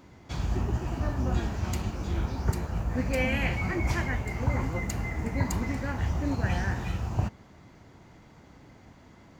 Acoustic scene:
park